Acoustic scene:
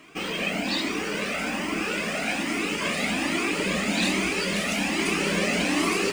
park